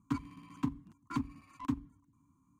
groove4 114 bpm drum loop
drum, loop